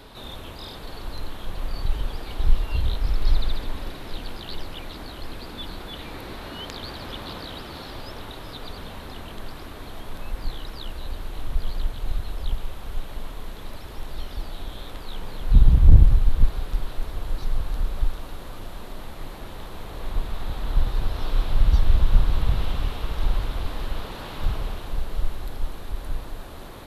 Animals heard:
Eurasian Skylark, Hawaii Amakihi